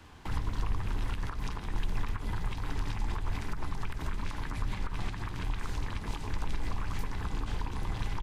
boiling.water
a jug with boiling water / un cacharro con agua hirviendo
andalucia, south-spain, field-recording, nature, house